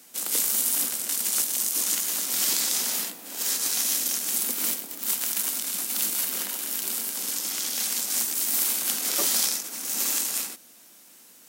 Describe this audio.
20090405.hairy.chin
close-up of the noise of my chin being scratched, mono recording. Sennheiser MKH 60 into Shure FP24 preamp, Edirol R09 recorder
beard, body, closeness, female, fetish, hair, male, scratching, sex